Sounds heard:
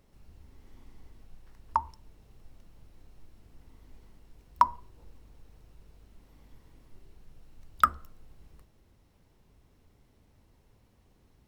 raindrop, drip, rain, water, liquid